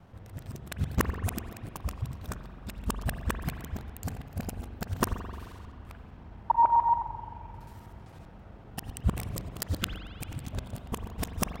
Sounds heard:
keyboard typing, phone ringing